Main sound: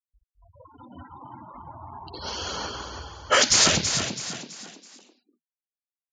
sneeze